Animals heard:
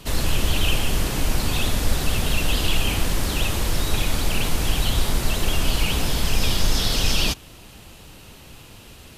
Ovenbird, Red-eyed Vireo